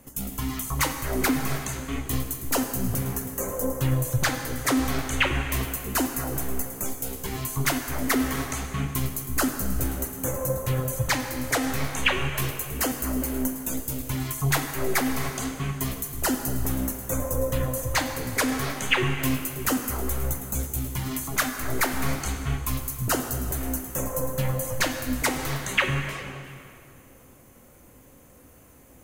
Techno-DrumLoop
If you're working on their new a hit game in the style of action - this sound to you! For gaming!